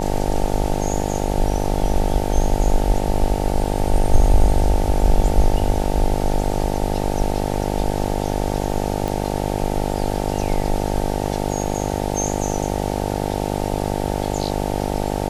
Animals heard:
Rufous-tailed Hummingbird